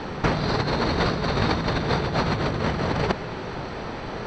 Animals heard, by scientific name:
Hyalessa maculaticollis